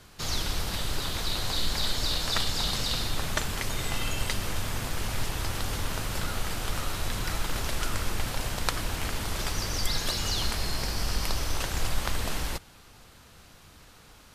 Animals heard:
American Crow, Black-throated Blue Warbler, Blackburnian Warbler, Chestnut-sided Warbler, Ovenbird, Wood Thrush